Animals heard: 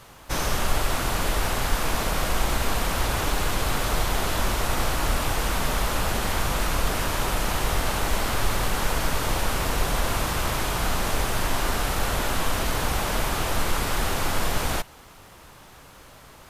Black-throated Blue Warbler